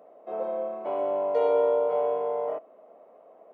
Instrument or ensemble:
solo piano